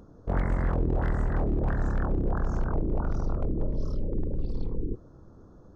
sawtooth-pitch-slide-and-wah-wah-b1-b0
Sound effect or weird sub bass wobble down loop. 4 bars in length at 140 bpm
I used audacity to generate two sawtooth tones with the very low frequency of 30.87 or note B (b0) On one I applied a sliding pitch shift down a full octave which creates a nice wobble down effect, then applied a wah-wah.
bass, down, dub, loop, power, power-down, sawtooth, sci-fi, sub, tech, wah-wah